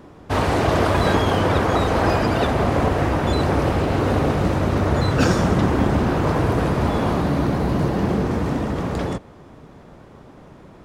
A Tugboat cutting through the waves.
Recorded with a Sennheiser 416 into a Sound Devices 702 Recorder. Used a bass rolloff to remove rumble. Processed and edited in ProTools 10.
Recorded at Burton Chace Park in Marina Del Rey, CA.